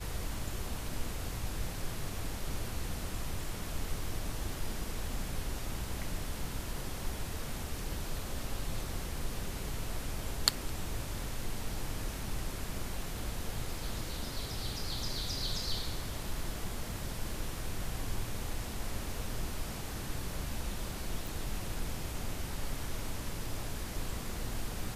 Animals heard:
Ovenbird